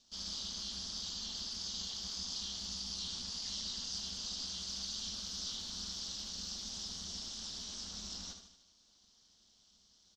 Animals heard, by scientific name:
Neotibicen pruinosus